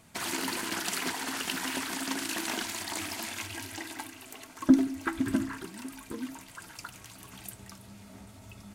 This is a toilet recorded at the Abbey Hotel in Shepherd's Bush, London, England, in April 2009. Recorded using a Zoom h4 and Audio Technica AT-822 single-point stereo microphone.